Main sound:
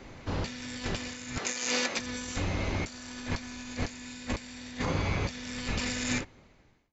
slide rail